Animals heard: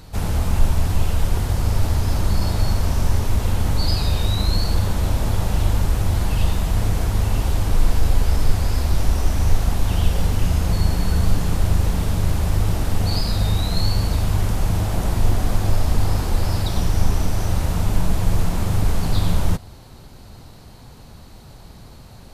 Black-throated Green Warbler, Eastern Wood pewee, Northern Parula, Red-eyed Vireo